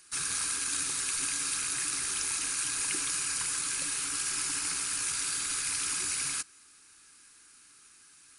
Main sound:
drip